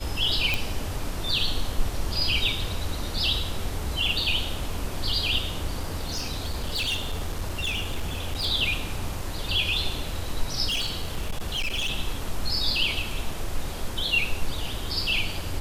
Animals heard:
Black-throated Green Warbler, Dark-eyed Junco, Eastern Wood pewee, Red-eyed Vireo